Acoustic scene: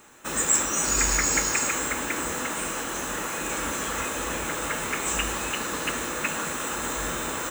park